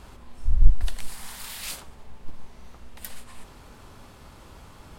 Sliding Paper Folder
A paper folder sliding.
Recorded using TASCAM DR-40 Linear PCM Recorder